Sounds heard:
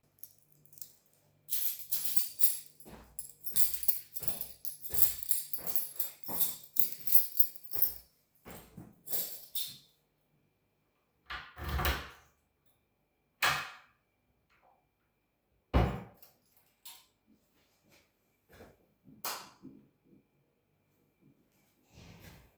door open close, footsteps, keychain, light switch